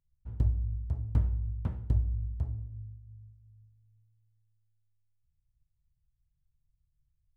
Cross-beat for practice